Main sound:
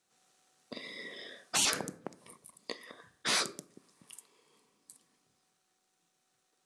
sneeze